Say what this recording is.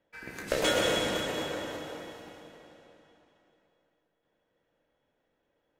More fun with the 5 gallon glass bottle
ring, bottle, Ting, Glass